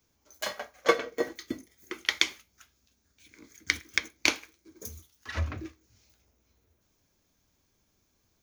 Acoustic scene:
kitchen